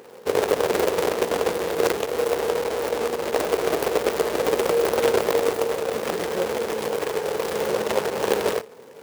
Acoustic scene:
bus